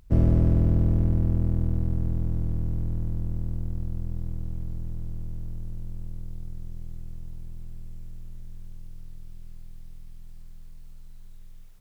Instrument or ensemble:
fm piano